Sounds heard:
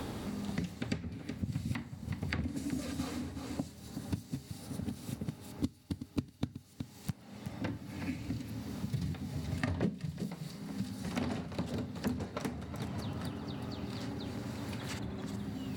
wardrobe drawer open close, window open close